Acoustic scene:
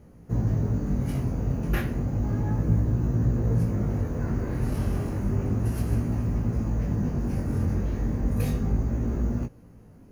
cafe